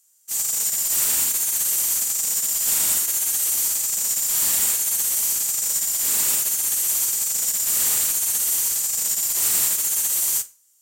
(WARNING HEADPHONE USERS!)
A horrible sound for a contest, created by scraping an mbira with a rusted knife, layering it and staggering it, before speeding it up and layering it again. I dread to think what use someone might have for this! It came 2nd place.
The sound was recorded using a "H1 Zoom V2 recorder".
Originally edited using Audacity and Paulstretch on 26th September 2016.